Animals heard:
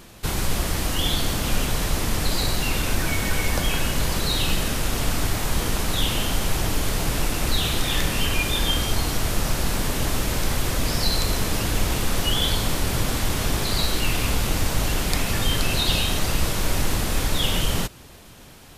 Blue-headed Vireo, Hermit Thrush